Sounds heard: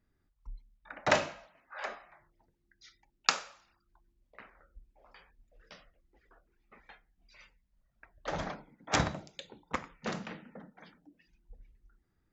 door open close, footsteps, light switch, window open close